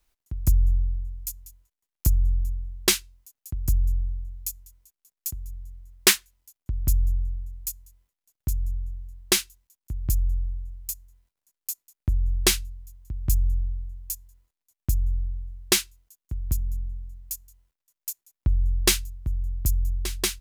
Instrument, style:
drum kit, rock